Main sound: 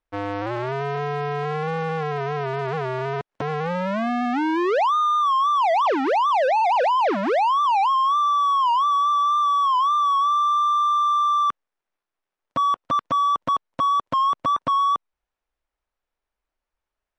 beep or bleep